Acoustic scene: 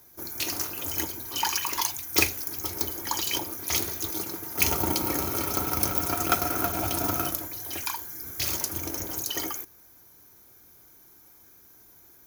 kitchen